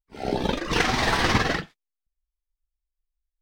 Generic snort
Inspired by the Monster Hunter videogame franchise. Made these sounds in Ableton Live 9. I want to get into sound design for film and games so any feedback would be appreciated.
monster, giant-monster, beast, snort, creature